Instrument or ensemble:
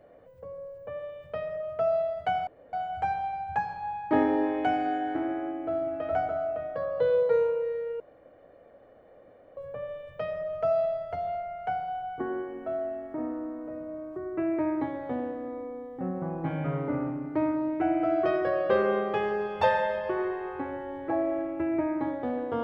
solo piano